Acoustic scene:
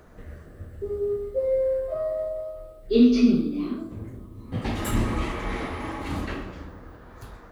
elevator